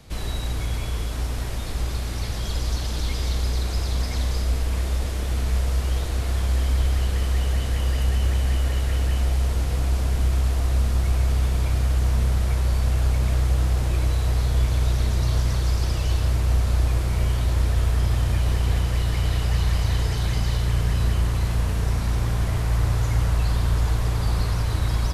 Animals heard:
Black-capped Chickadee, Common Yellowthroat, Northern Cardinal, Ovenbird